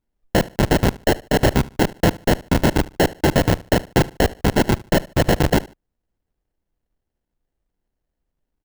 Atari 2600 Beat 2
Beats recorded from the Atari 2600